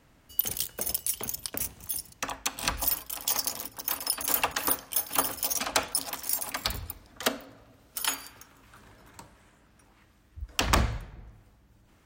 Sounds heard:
door open close, footsteps, keychain